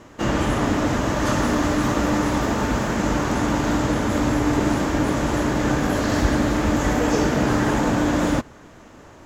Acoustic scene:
subway station